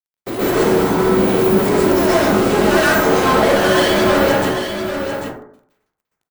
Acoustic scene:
cafe